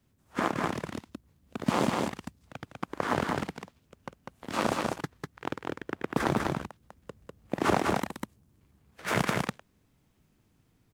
Snow footsteps recorded on Tascam DR60d and Rode NTG-3.